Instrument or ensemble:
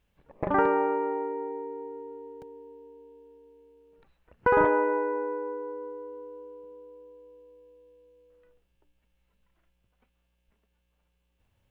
electric guitar